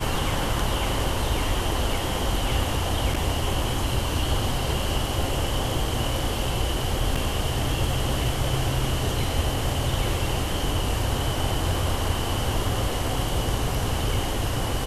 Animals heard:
Northern Cardinal